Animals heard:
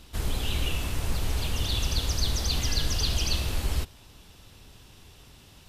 Black-throated Blue Warbler, Ovenbird, Red-eyed Vireo